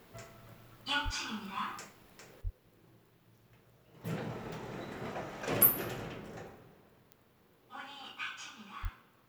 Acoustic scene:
elevator